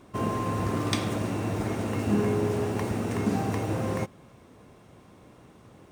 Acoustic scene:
cafe